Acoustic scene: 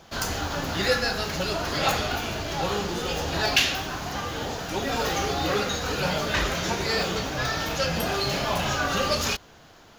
crowded indoor